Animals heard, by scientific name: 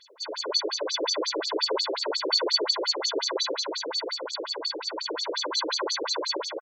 Caedicia simplex